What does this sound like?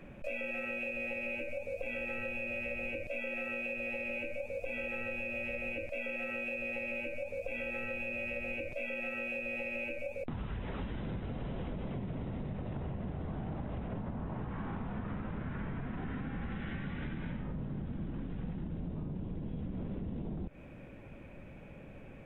Nuculear Bomb sequence
Bomb, Explosion, Nuclear